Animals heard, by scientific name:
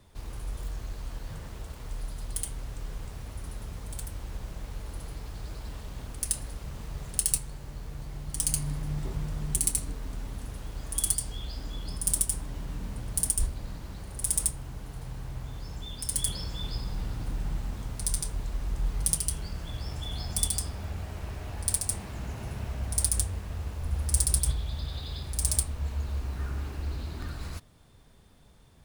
Platypedia minor